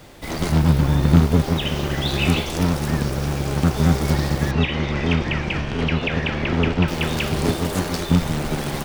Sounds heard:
insect, wild animals, animal